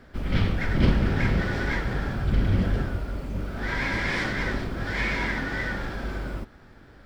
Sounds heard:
wind